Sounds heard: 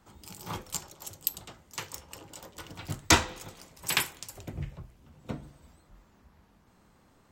door open close, keychain